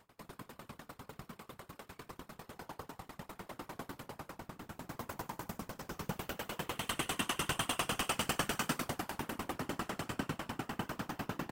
Parked at Stoplight of Busy Intersection
Sitting at a busy intersection at 3:00 in the afternoon with my window rolled down.
busy, cars, down, drive, driving, intersection, road, Stoplight, traffic, traffic-light, trucks, vehicles, window